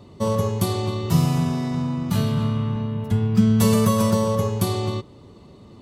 Acoustic Guitar chill intro 120bm
This is a mellow acoustic nylon guitar intro with a bit of delay and reverb recorded at 120bpm
intro, guitar, acoustic, nylon-guitar, delay, 120bpm